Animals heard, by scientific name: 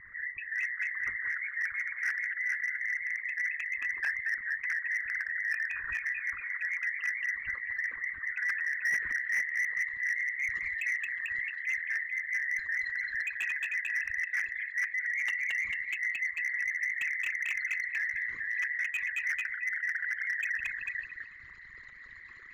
Boana bischoffi, Sphaenorhynchus surdus